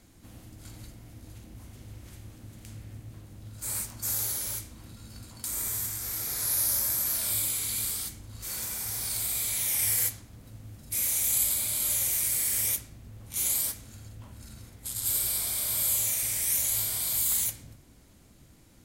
spraying paint with a graffiti spraypaintcan
recorded with zoom H2N